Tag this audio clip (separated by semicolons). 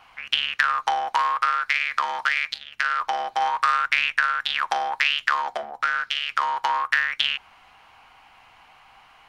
boing; bounce; doing; funny; harp; jaw; silly; twang